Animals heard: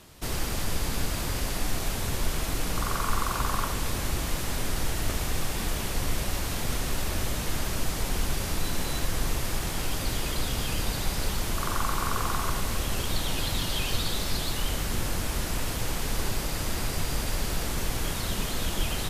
Black-throated Green Warbler, Dark-eyed Junco, Northern Flicker, Ovenbird, Purple Finch